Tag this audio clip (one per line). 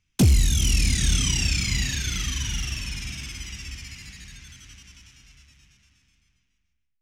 boom
trance
climax
house